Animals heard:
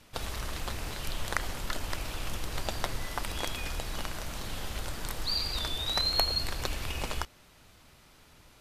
Eastern Wood pewee, Hermit Thrush